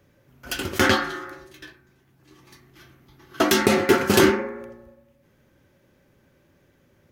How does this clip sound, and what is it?
Garbage can lid sound
household, noise, can, garbage